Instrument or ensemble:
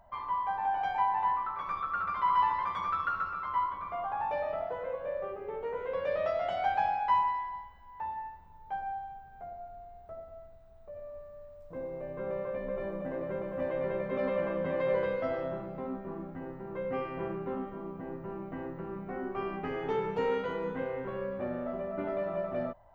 solo piano